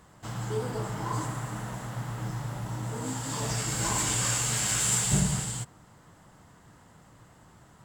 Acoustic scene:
elevator